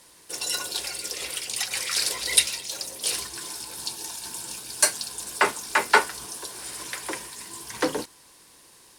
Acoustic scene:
kitchen